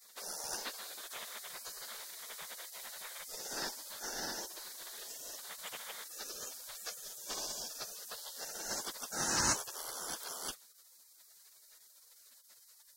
Birds and Insects near Dam - Cathedral Ranges
Birds and insects near a dam on a farm in the Cathedral Ranges, Victoria, Australia.
Apologies for some slight handling noise.
Recorded on an H2N, MS and XY.
recording, insects, bush